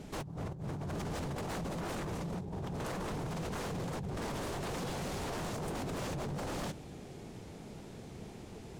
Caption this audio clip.
Lightning and Thunder Clap
12.28.2020
Thunderclap recorded from a lightning strike about 2 miles away.
Captured from a Sony a7riii onboard microphone in stereo.
EQ-ed, compressed, and applied a limiter at -3dBu.
field-recording, lightning, nature, rain, shower, storm, thunder, thunder-storm, thunderstorm, weather